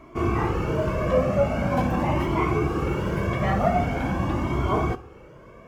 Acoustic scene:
subway